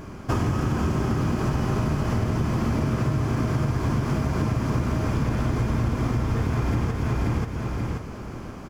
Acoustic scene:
subway